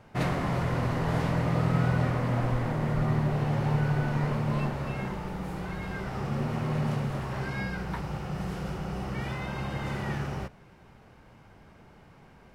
Garbage truck passing with ambient noise
Garbage truck passing on the street with thumping metal noise, ambient noise, car honking and people talking. Recorded with Zoom H1.
Caminhão de lixo passando na rua com barulho de metal batendo, ruído ambiente, carro buzinando e pessoas falando. Gravado com Zoom H1
engine, rubbish, banging, truck, slamming, metal, garbage